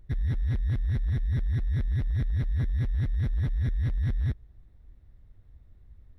quantum radio snap006
Experimental QM synthesis resulting sound.
drone, noise